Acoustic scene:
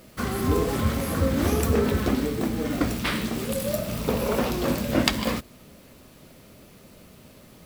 restaurant